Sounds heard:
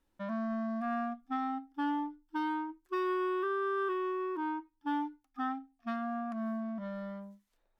wind instrument and woodwind instrument, musical instrument, music